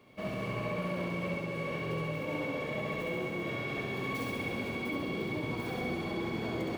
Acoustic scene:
subway station